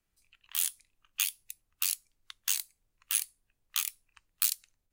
Ratchet Wrench Fast Multiple
A socket wrench ratcheted at a fast speed. 2 more variations of this sound can be found in the same pack "Tools". Those are at an average and slow speed.
changing, crank, cranking, mechanic, ratcheting, repair, tire, tool, worker, working